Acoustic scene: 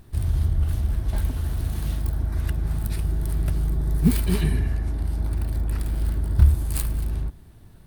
car